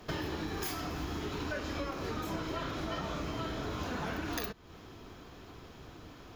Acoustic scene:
crowded indoor